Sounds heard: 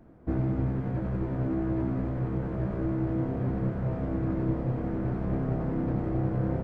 musical instrument, music